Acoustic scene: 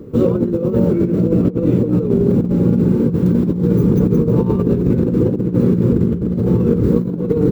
subway